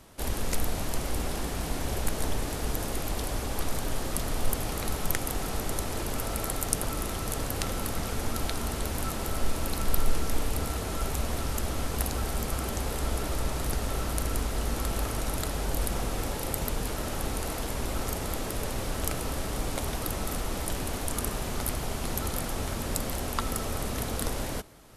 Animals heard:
Canada Goose